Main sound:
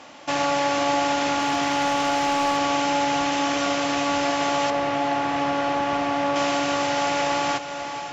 fan